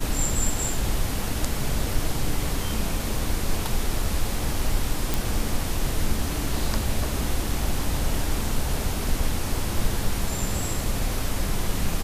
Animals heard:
Brown Creeper